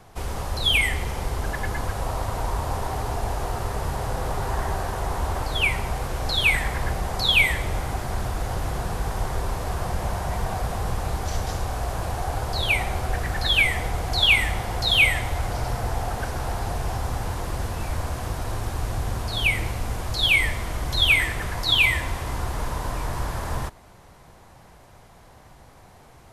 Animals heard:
Northern Cardinal